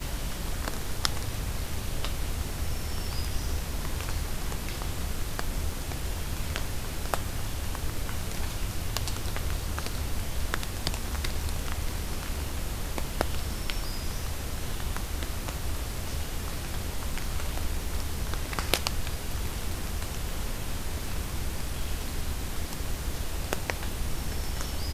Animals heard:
Black-throated Green Warbler